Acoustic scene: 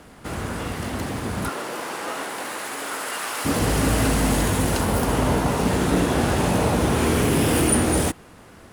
street